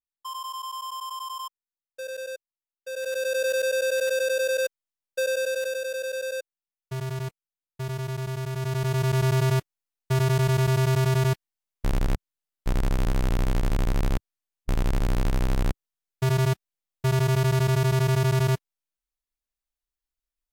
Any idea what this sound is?
8bit vocal synth
In many classic video game titles, scrolling text is accompanied by a somewhat annoying repetitive beeping noise. This is a collection of 8-bit vocal synths that I created.
vg, old, synthysis, video-game, sawtooth, old-game, square, fx, sound-fx, 8-bit, rpg, synth, vocal, 8bit, reeating-note